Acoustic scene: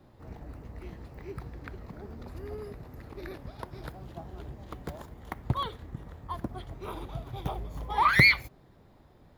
park